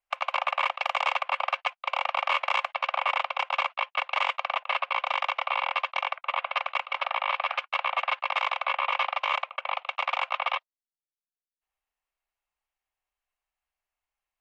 Radioactive Machine
Electric geiger counter ticking fast.
counter, digital, effect, electric, geiger, noise, radiation, radioactive, sound, tick, ticking